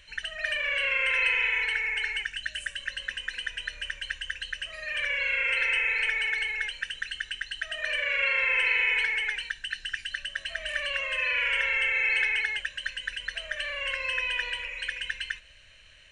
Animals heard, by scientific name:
Leptodactylus podicipinus, Physalaemus albonotatus